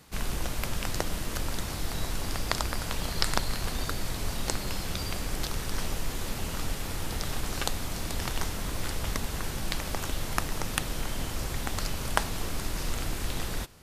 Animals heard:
Red-eyed Vireo, Winter Wren